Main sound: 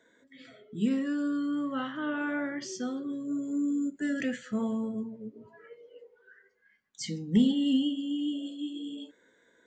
sigh